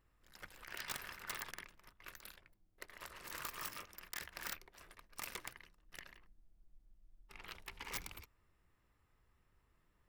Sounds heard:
tools